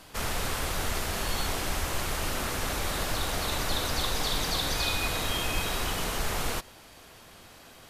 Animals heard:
Hermit Thrush, Ovenbird